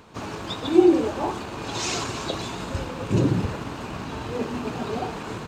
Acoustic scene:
residential area